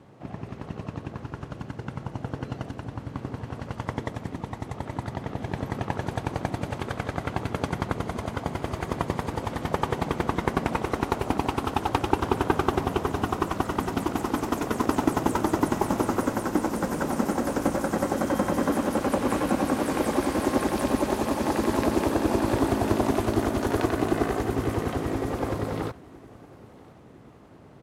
UH-1 helicopter does one flyby then approaches and flies directly overhead. It kicks up some sand as it goes over and then lands on a ship, about 100 meters away. Some sound is reflected from a nearby warehouse and the deck of the ship.
Video of the landing, taken from the ship:
I recorded from the parking lot.
Recorded in 2012 using a sony pcm d50 with built in mics.
huey, aircraft, machine